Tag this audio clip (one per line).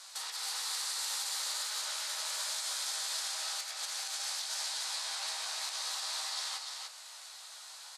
store
interior
slurpy
machine
field-recording